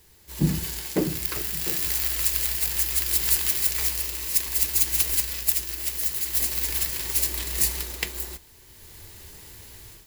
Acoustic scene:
kitchen